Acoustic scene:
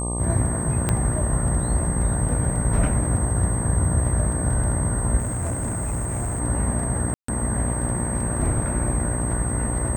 residential area